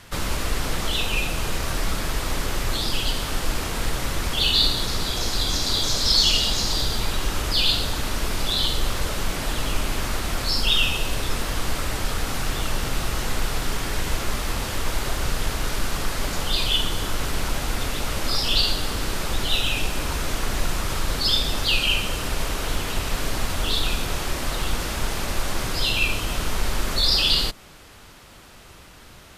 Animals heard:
Ovenbird, Red-eyed Vireo